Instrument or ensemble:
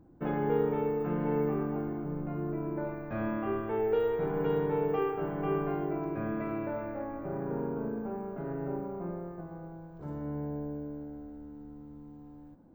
solo piano